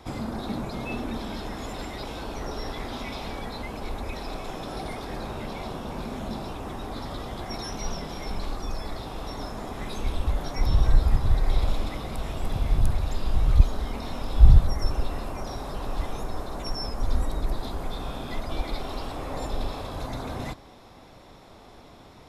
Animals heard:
Red-winged Blackbird, unidentified bird